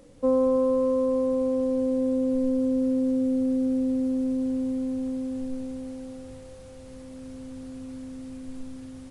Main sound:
piano